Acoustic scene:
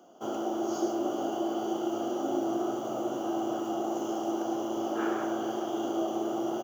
bus